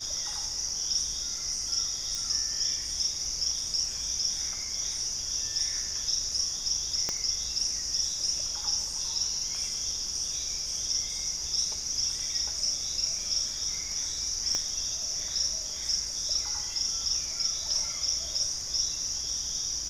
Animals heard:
Collared Trogon, Gray Antbird, Hauxwell's Thrush, Plumbeous Pigeon, Russet-backed Oropendola, Thrush-like Wren